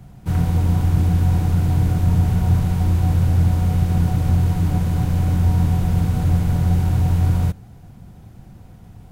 Roomtone Hallway Spinnerij Front
Front recording of surround room tone recording.
surround, sounddesign, roomtone